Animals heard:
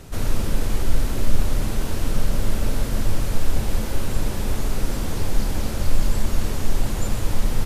Nashville Warbler